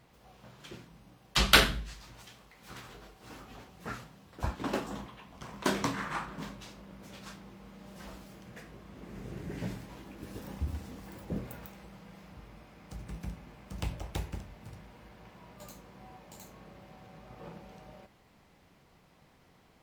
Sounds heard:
door open close, footsteps, keyboard typing, window open close